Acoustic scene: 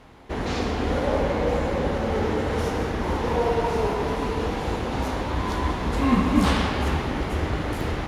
subway station